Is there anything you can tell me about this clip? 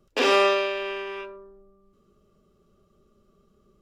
Violin - G3 - bad-attack
Part of the Good-sounds dataset of monophonic instrumental sounds.
instrument::violin
note::G
octave::3
midi note::43
good-sounds-id::3898
Intentionally played as an example of bad-attack
good-sounds, neumann-U87, single-note, violin